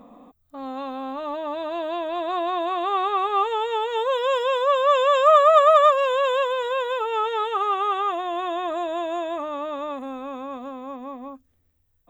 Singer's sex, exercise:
female, scales